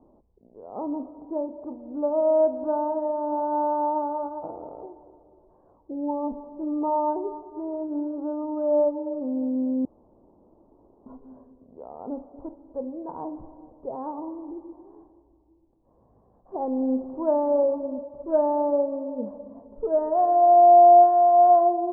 macabre female vocals
Vocal track clip taken from a song I made a while ago called "blood bath" (lyrics and complete track on my homepage). It's sort of a narration of insanity followed by religious guilt, so it's a bit dramatic heh.
I recorded this with my C3 mic, UA4FX audio interface, using sonar LE and cut it up in Ardour.
Chop it up, throw it in a blender, do whatever you like with it.
sing, dark, blood, catholicism, vocal, female, macabre, goth, insanity